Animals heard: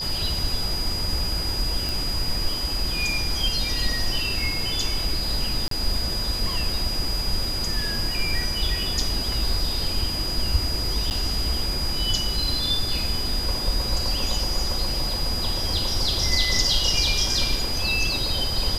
Chestnut-sided Warbler, Eastern Wood pewee, Hermit Thrush, Indigo Bunting, Ovenbird, Red-eyed Vireo, Rose-breasted Grosbeak, Yellow-bellied Sapsucker